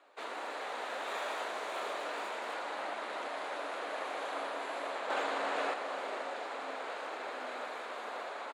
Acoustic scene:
street